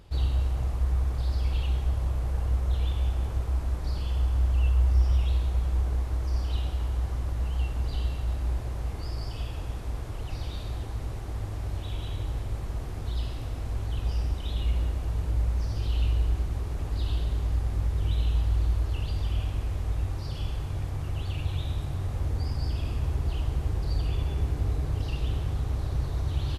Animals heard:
Red-eyed Vireo